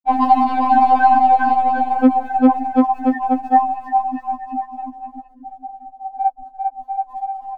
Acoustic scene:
street